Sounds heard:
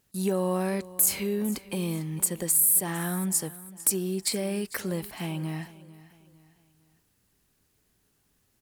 female speech and woman speaking, speech, human voice